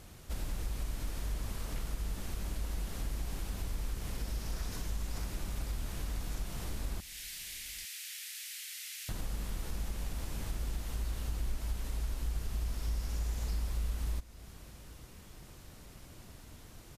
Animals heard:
Northern Parula